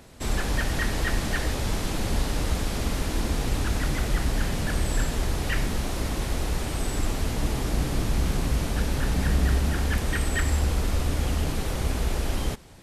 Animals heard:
American Robin